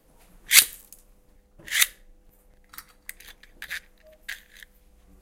Sounds from objects that are beloved to the participant pupils at the Primary School of Gualtar, Portugal. The source of the sounds has to be guessed.